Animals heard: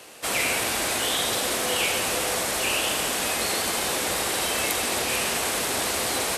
Scarlet Tanager, Wood Thrush